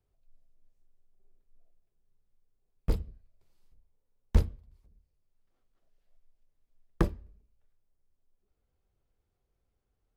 Banging Wall
Just some light hits on doors and walls.